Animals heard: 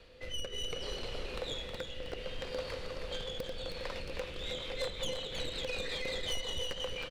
Hawaii Akepa, Hawaii Amakihi, Iiwi